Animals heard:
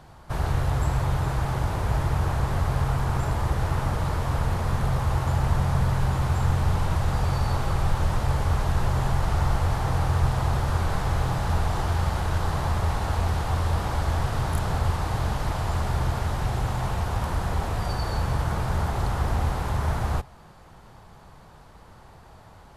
Red-winged Blackbird